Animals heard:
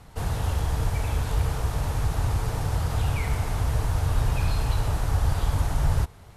Gray Catbird